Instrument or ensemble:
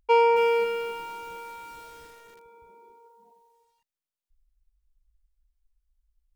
harpsichord